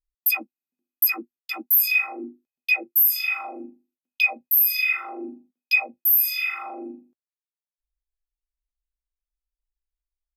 Glitch sweep tonal hoover stop 1(mltprcssng)
The artificially generated sound fx. Can be used as part of a larger sound design. Enjoy it. If it does not bother you, share links to your work where this sound was used.
Note: audio quality is always better when downloaded.
film, digital, blip, processing, sfx, bleep, option, beep, game, glitch, signal, sound, UI, effect, GUI, fx, screen, sound-design, computer, telemetry, command, boot-up, sci-fi, gadjet, start-up, confirm, calculate, interface, select, cinematic